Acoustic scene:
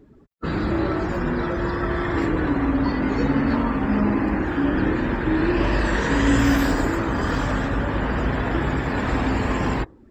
street